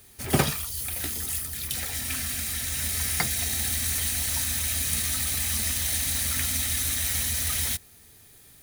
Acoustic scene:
kitchen